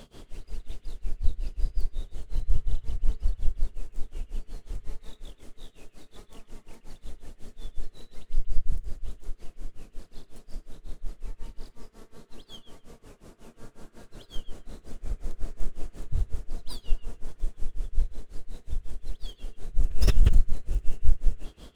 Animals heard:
Eurasian Skylark, Hawaii Amakihi